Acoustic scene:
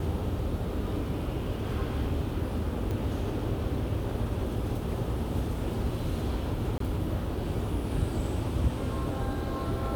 subway station